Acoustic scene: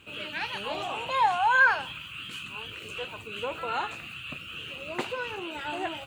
park